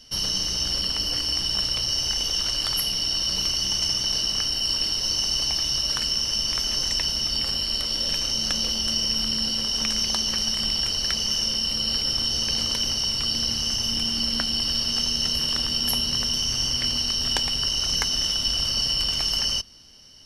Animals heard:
White-eared Ground-Sparrow